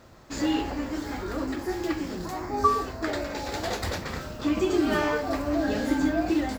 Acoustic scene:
crowded indoor